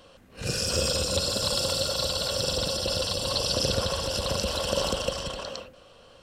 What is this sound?
growl beast
fear, growl